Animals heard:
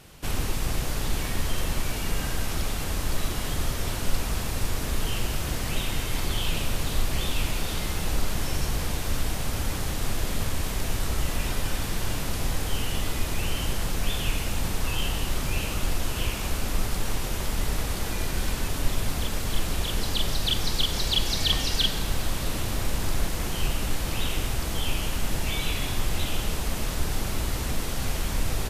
Ovenbird, Scarlet Tanager, Wood Thrush